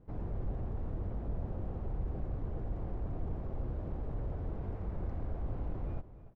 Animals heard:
unidentified bird